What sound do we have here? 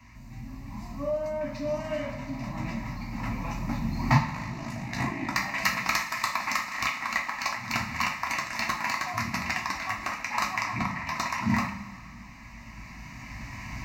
Recorded here (during Semana Santa)are the sounds of a large float (pasos) being maneuvered through a tight corner in the small, twisted streets of old Cordoba, Spain.
"Holy Week (Spanish: Semana Santa) is one of the most important traditional events of the city. It is celebrated in the week leading up to Easter, and is one of the better known religious events within Spain. This week features the procession of pasos, floats of lifelike wooden sculptures of individual scenes of the events of the Passion. Some of the sculptures are of great antiquity and are considered artistic masterpieces, as well as being culturally and spiritually important to the local Catholic population. The processions are organized by hermandades and cofradías, religious brotherhoods. During the processions, members precede the pasos (of which there are up to three in each procession) dressed in penitential robes, and, with few exceptions, hoods. They may also be accompanied by brass bands." wiki-p